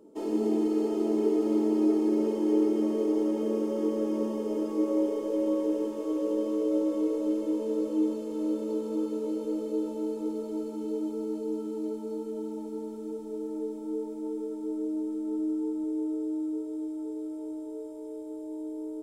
An ethereal sound made by processing female singing. Recording chain - Rode NT1-A (mic) - Sound Devices MixPre (preamp)
atmospheric, blurred, choir, emotion, ethereal, experimental, female, floating, synthetic-atmospheres, vocal, voice